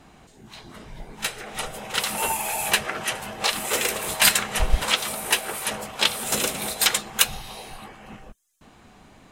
Photocopier printing some papers.